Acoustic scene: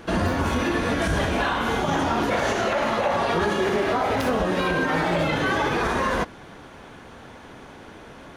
crowded indoor